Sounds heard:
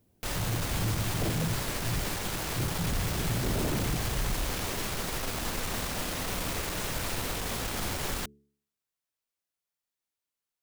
thunder, thunderstorm